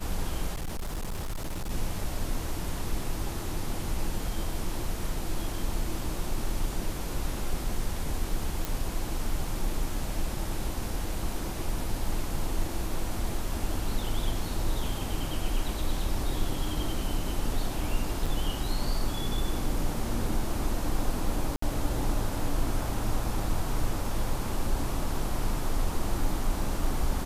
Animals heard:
Blue Jay, Purple Finch